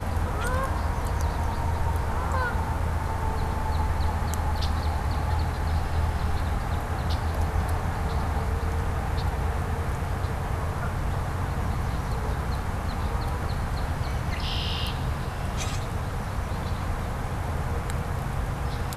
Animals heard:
American Goldfinch, Canada Goose, Common Grackle, Northern Cardinal, Red-winged Blackbird